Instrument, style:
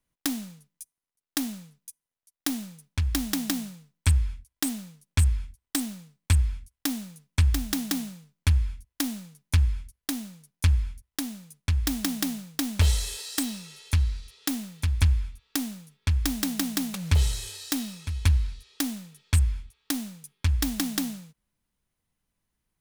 drum kit, rock